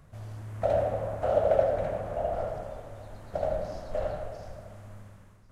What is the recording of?
Under a bridge on the A20 autobahn near Neubrandenburg in Mecklenburg-Vorpommern (Mecklenburg-Western Pomerania). You hear cars passing by, heard as bumping sounds. Swallows are audible, who build their nests on the abutments. Recorded with an Olympus LS-11.